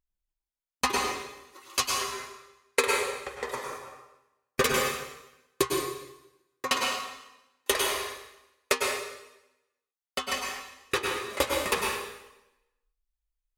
Tin Can 01
A compilation of recordings of a large tin can being handled in a variety of ways.
drop, tin, throw, crush, can